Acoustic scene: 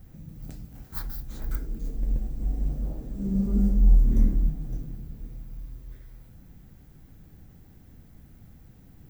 elevator